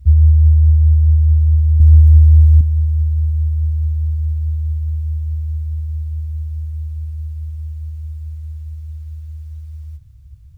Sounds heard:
piano, keyboard (musical), musical instrument, music